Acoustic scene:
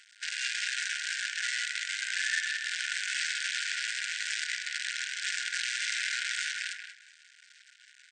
cafe